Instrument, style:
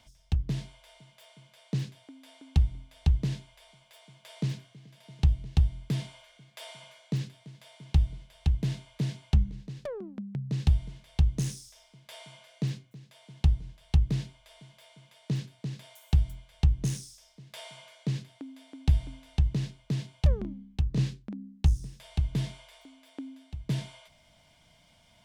drum kit, rock